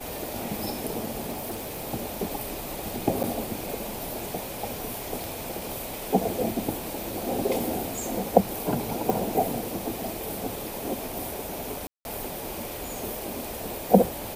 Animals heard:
Cinnamon-chested Bee-eater, White-eyed Slaty-Flycatcher